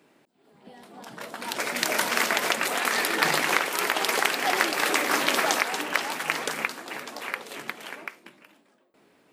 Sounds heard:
applause, human group actions